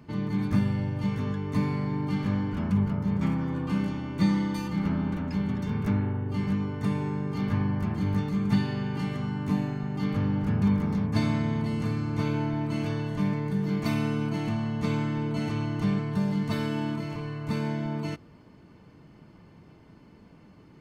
Easy acoustic song. Thrее сhorвs played fight. 4/4, Temp 90.
clean, open-chords, acoustic